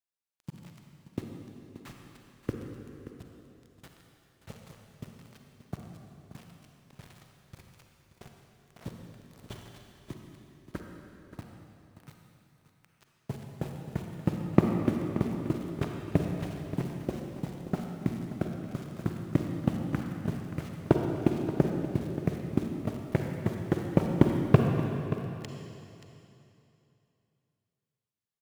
light footsteps on carpet walk
Sounds of walking on a carpet